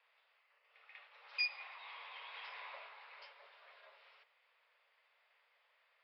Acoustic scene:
elevator